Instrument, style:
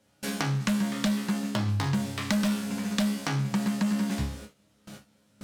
drum kit, funk